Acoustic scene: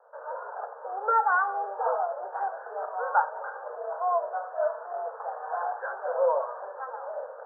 restaurant